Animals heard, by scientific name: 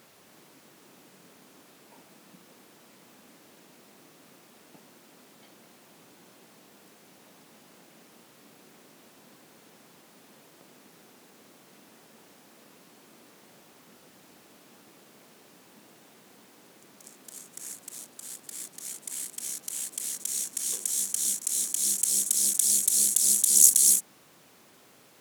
Chorthippus mollis